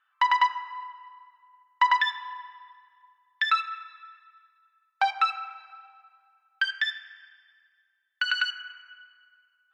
Just some more synthesised bleeps and beeps by me.